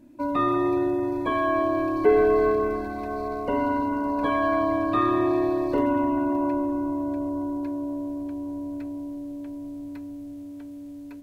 I put my recorder in a grandfather clock and waited the half-hour chime. Sorry, I don't have more sound recordings about hours.
Recorded with Tascam DR-100MKII
Use my files wherever you want and however you want, commercial or not. However, if you want to mention me in your creations, don't hesitate. I will be very happy ! I would also be delighted to hear what you did with my recordings. Thanks !